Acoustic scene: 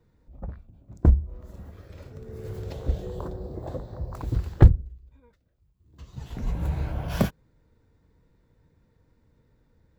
car